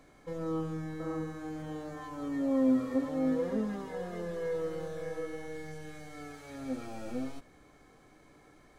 Made in Reaktor 5.
atmospheric, weird